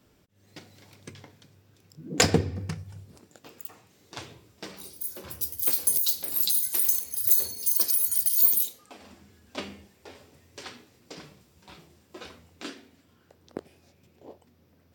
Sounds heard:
door open close, footsteps, keychain